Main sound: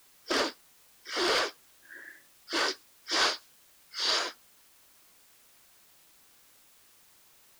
sniff